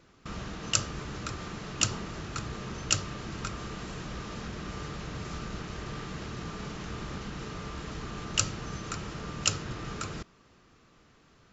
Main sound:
valve